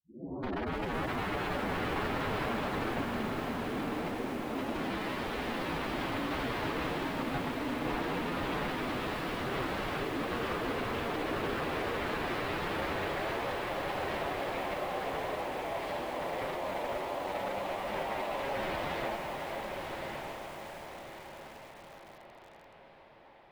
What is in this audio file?
Brazilain Street
It's 4:30 PM and the traffic is increasing as time goes by. Jardim Botanico Street. Thats my neighbourhood.